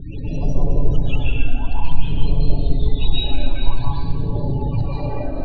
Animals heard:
Eastern Wood pewee, Red-eyed Vireo